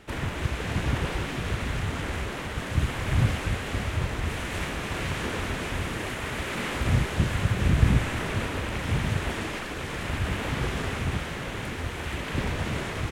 Waves and Wind
It was just a little bit too windy for the windshield I was using, when this recording was done with the beyerdynamic MCE 72 microphone and the Sony DAT recorder TCD-D7 in May 2006 at the Ho Bugt. This recording is far from outstanding, but that's what it sounds like near Marbaek / Denmark on a windy day.